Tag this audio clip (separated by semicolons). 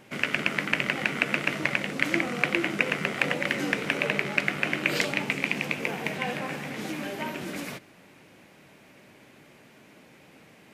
iphone; noisy